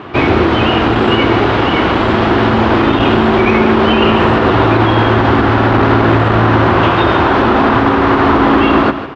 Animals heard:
American Robin, White-breasted Nuthatch